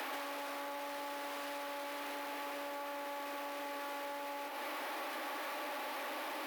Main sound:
fan